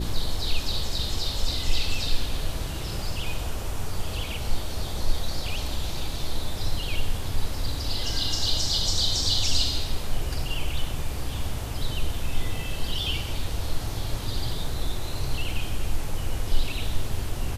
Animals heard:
Black-throated Blue Warbler, Ovenbird, Red-eyed Vireo, Wood Thrush